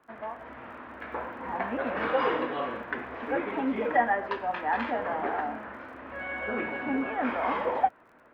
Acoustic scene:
restaurant